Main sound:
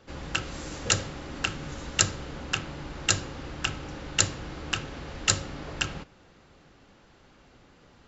valve